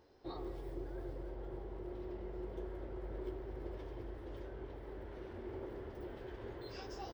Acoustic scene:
bus